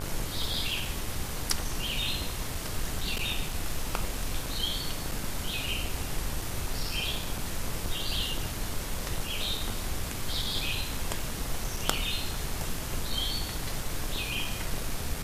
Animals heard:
Red-eyed Vireo